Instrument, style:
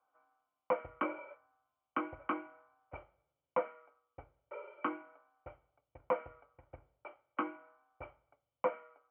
drum kit, funk